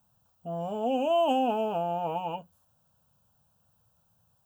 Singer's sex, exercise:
male, arpeggios